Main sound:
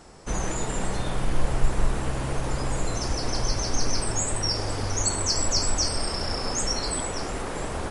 car